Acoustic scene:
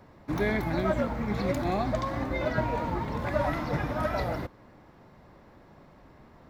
park